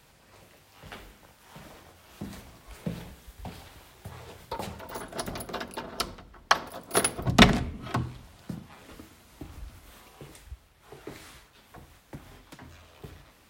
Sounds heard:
door open close, footsteps, keychain